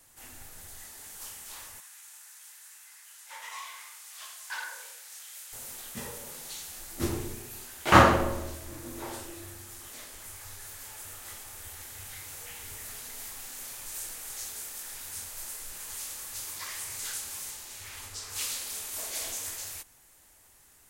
Me taking a bath.
bath, drip, shower, splash, water, wet